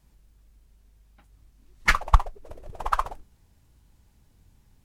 a serie of three WOOSH